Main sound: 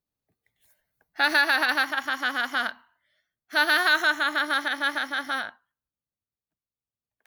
laughter